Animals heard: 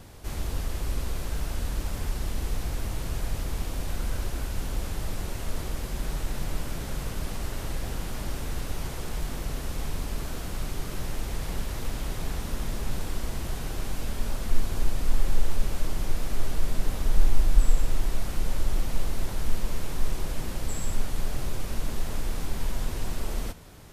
Brown Creeper